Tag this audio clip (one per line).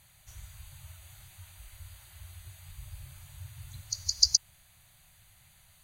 field-recording
nature
south-spain
birds